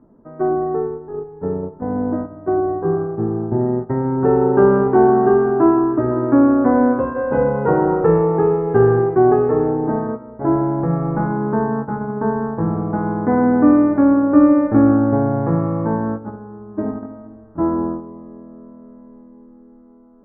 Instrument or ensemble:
solo piano